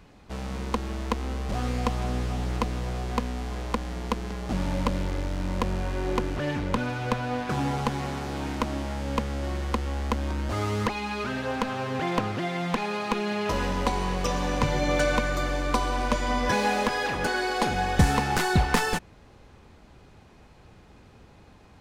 short loops 01 02 2015 4 short 1
made in ableton live 9 lite with use of a Novation Launchkey 49 keyboard
- vst plugins : Alchemy
game loop short music tune intro techno house computer gamemusic gameloop